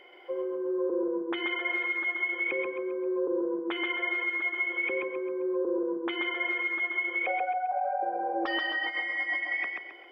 Scary Warehouse
A Scary Ware-House Type sound recorded at 101bom.
loud, strings